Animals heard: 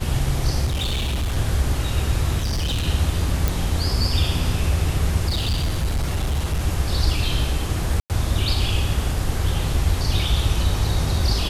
Ovenbird, Red-eyed Vireo